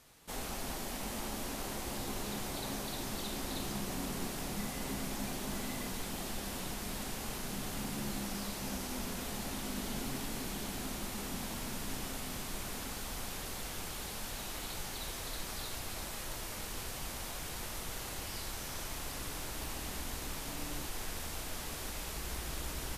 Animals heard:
Black-throated Blue Warbler, Ovenbird